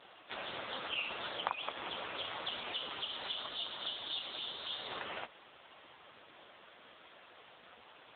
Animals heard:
Ovenbird, Scarlet Tanager